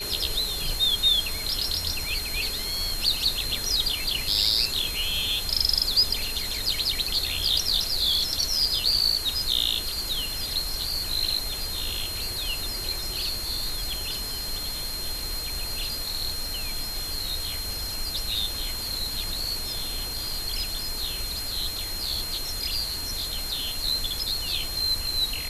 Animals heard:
Eurasian Skylark